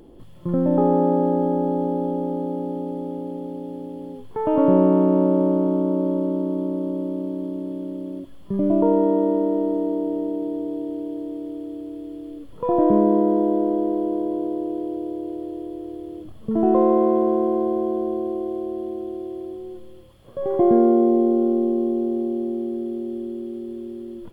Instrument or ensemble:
electric guitar